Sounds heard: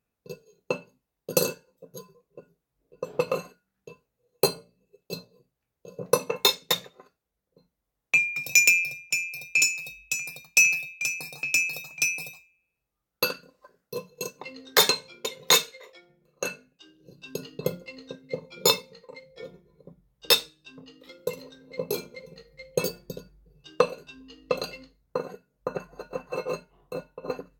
cutlery dishes, phone ringing